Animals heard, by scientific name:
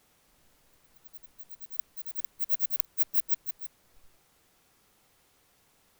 Odontura stenoxypha